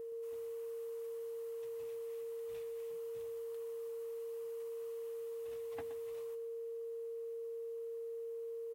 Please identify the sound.
19.07.12 mysterious feildrecording
19.07.2012: the old fieldrecording I found in my audio files. I don't remeber what it was and where exactly (for sure somewhere in Poznań). There is a lot of noise ans something really strange I can't recognize (somthing like typwriter or cashmaschine). This strange soundscape was recorded inside trhe car.
car, fieldrecording, hiss, hum, interior, machine, noise, Pozna, swooosh, wind